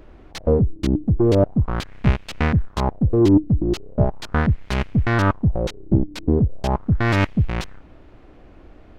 Groove 1-Audio
Made in Ableton with various synths and effects. groove synth fat layer beat phat 124bpm
1, beat, clean, club, dance, deep, dry, filler, groove, heavy, loop, synth